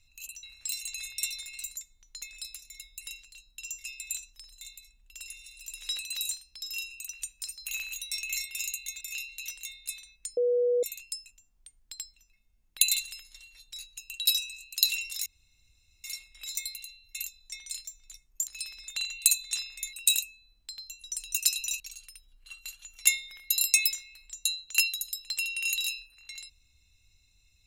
various Glassy Stone Windchime sounds
Recording of a wind-chime made from thin slices of glassy stone; not a geologist, so I'm not sure what kind of stone exactly, it's the colorful kind you can see thru when it's sliced very thin.
chime, windchime, stone, wind-chime, clink